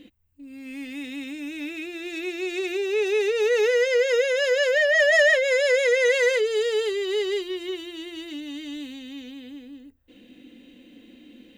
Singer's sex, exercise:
female, scales